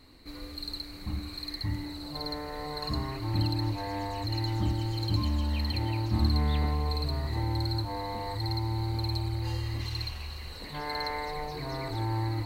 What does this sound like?
summer night in the middle of france. Jazz musicians playing inside a french farm. I record the nature sound outside with nagra IVs & Schoeps mk5.
farm, field-recording, nature, night, summer